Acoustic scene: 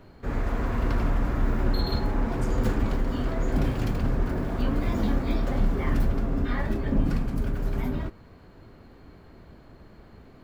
bus